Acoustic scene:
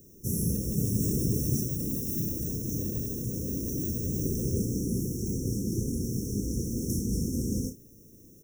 subway